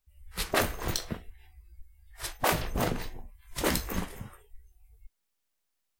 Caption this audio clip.
Can be used as a body or any heavy item that is not metel or anything hard.